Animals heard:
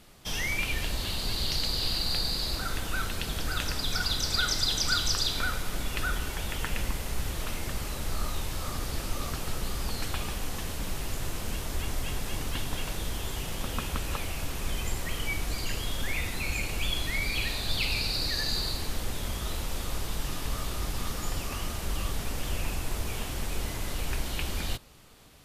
American Crow, Black-throated Blue Warbler, Common Raven, Eastern Wood pewee, Ovenbird, Pine Warbler, Rose-breasted Grosbeak, Veery, White-breasted Nuthatch, Yellow-bellied Sapsucker